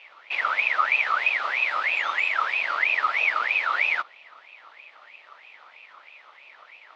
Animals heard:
Black-throated Green Warbler, Scarlet Tanager